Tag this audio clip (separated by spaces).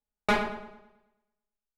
bass multisample reaktor